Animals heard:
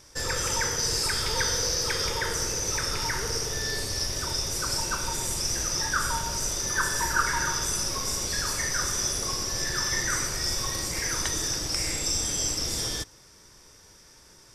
Amazonian Motmot, Gray Antbird, Plain-winged Antshrike, Thrush-like Wren